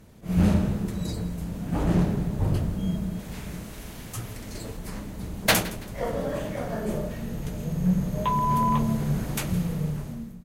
sound of a lift moving between floors
elevator, lift, move